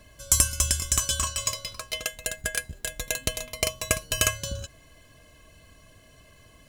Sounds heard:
tap